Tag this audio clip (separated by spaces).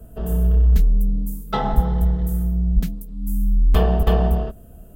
bass detuned drums piano techno